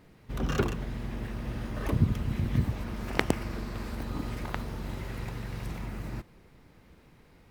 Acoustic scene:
residential area